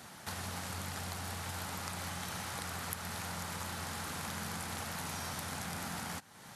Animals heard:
Gray Catbird